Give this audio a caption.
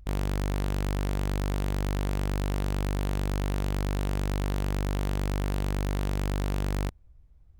Doepfer A-110-1 VCO Saw - G1
Sample of the Doepfer A-110-1 sawtooth output.
Captured using a RME Babyface and Cubase.
A-100, analog, analogue, electronic, Eurorack, falling-slope, modular, multi-sample, negative, oscillator, raw, sample, saw, sawtooth, slope, synthesizer, VCO, wave, waveform